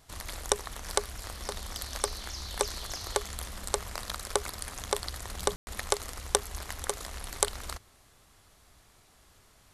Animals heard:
Ovenbird